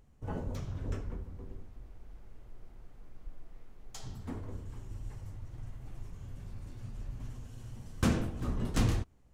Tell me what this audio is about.
Elevator ascending two floors, peaking on doors and electric motor sound
Elevator ascending two floors. Peaking when the doors open/close, and when an extra motor sound begins. Recorded at Shelby Hall, The University of Alabama, spring 2009.
elevator, field-recording, motor